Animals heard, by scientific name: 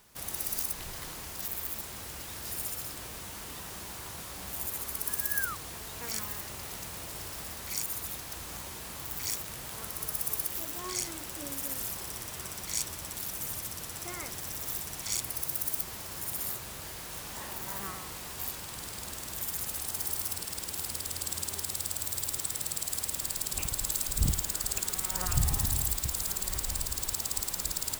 Chorthippus brunneus